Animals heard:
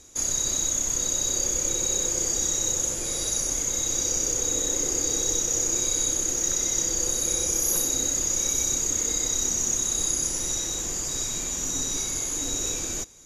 Hauxwell's Thrush